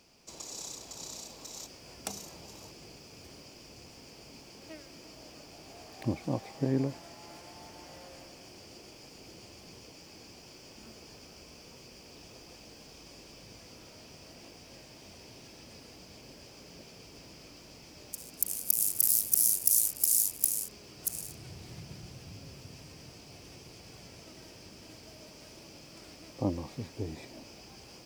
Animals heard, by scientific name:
Chorthippus mollis